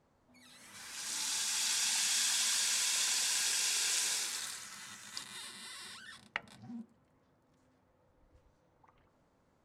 sinking turning on and off
Turning on a kitchen sink and turning it off
turn-on, water, sink-running